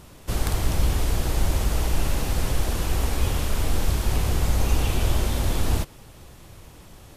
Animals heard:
Black-capped Chickadee